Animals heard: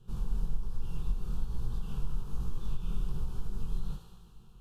Red-eyed Vireo